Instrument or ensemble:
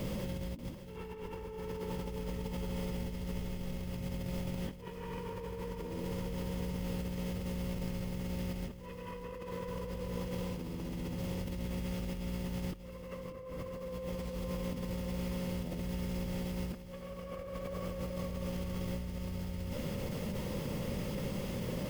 electric guitar